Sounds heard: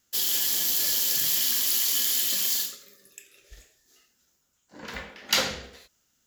door open close, running water, toilet flushing